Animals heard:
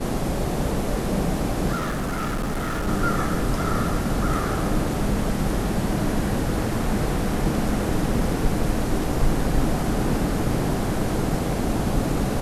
American Crow